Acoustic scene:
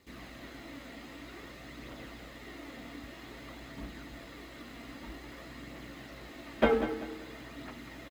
kitchen